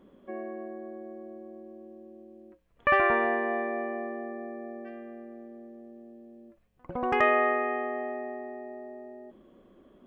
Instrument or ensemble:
electric guitar